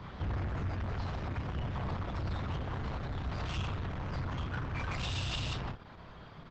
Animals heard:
Common Grackle, Gray Catbird, Red-winged Blackbird, Song Sparrow